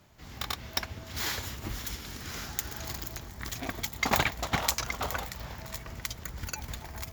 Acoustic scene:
park